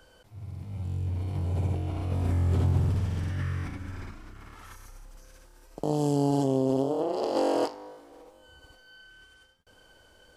Simulated ambient alien sound created by processing field recordings in various software.